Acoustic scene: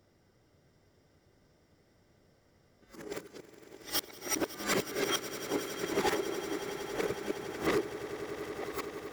kitchen